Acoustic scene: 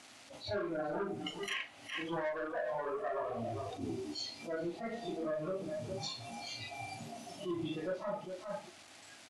restaurant